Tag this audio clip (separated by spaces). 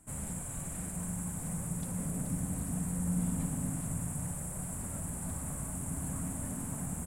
summer recordings crickets field